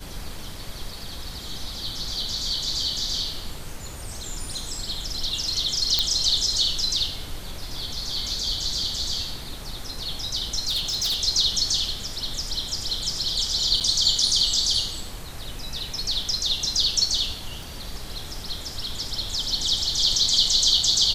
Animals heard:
Blackburnian Warbler, Ovenbird